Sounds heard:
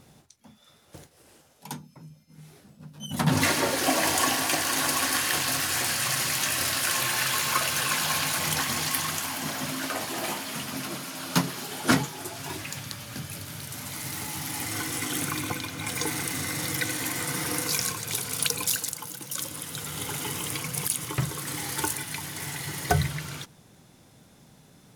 running water, toilet flushing